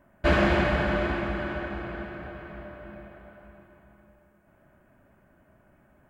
(Warning! Loud) sound made using lmms and audacity.